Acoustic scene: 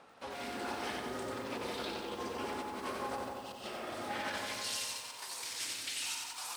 kitchen